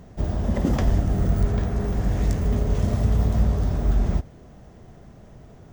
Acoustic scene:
bus